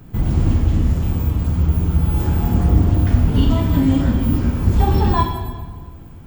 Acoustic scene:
bus